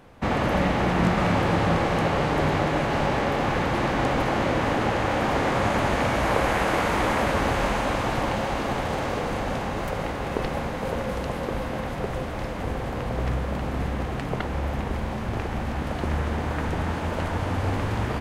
Japan Tokyo Edo-Dori Evening Walk Cars Motor Bridge Honk Screeching
One of the many field-recordings I made in Tokyo. October 2016. Most were made during evening or night time. Please browse this pack to listen to more recordings.
bike, car, cars, city, engine, field-recording, honk, honking, Japan, motor, motorbike, motors, screeching, street, tire-screech, Tokyo, traffic, walking